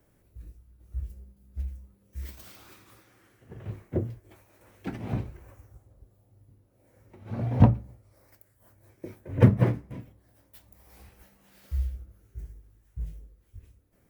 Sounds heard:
footsteps, wardrobe drawer open close